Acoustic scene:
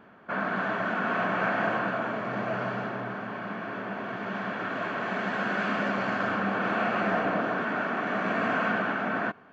street